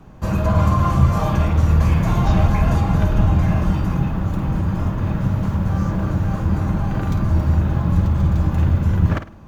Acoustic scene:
car